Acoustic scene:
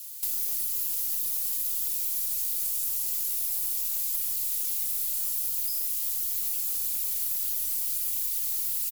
restroom